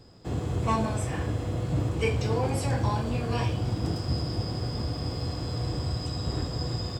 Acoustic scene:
subway